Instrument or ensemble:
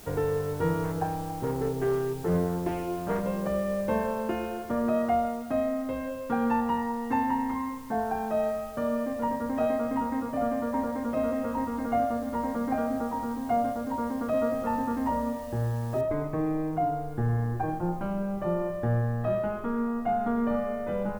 solo piano